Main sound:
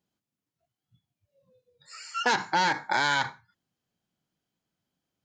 laughter